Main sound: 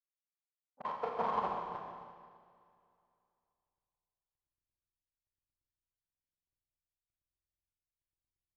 cough